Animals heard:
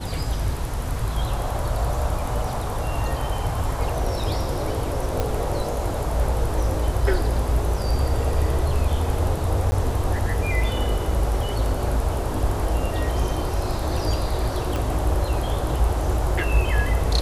Belted Kingfisher, Red-winged Blackbird, Wood Thrush, unidentified bird